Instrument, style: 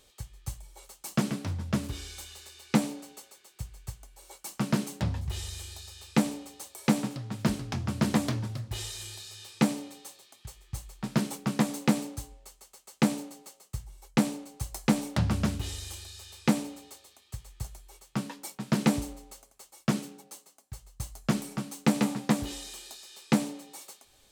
drum kit, rock